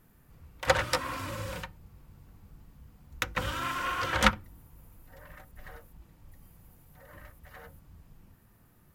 videoPlayer OpenClose
The video player BBK DV214Sl open and close tray.
BBK, close, close-tray, open, open-tray, video-player